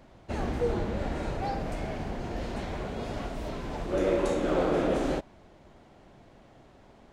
Subway, passing, brake squeaks, annoucements, NYC (June 2012)
Passing subway, NYC. Sony M10. 2012.